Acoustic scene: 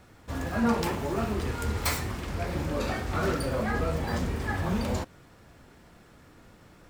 restaurant